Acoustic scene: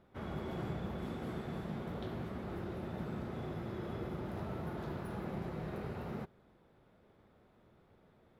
subway station